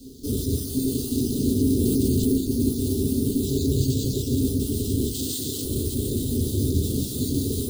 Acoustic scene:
street